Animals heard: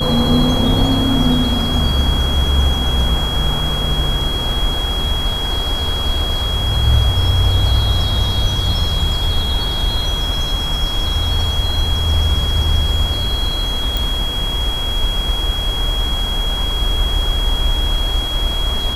Ovenbird, Winter Wren